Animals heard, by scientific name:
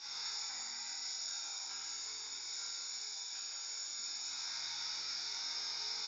Boana albopunctata